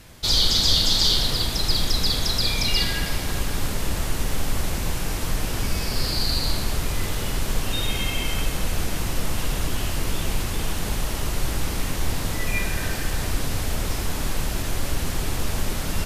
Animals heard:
Ovenbird, Pine Warbler, Wood Thrush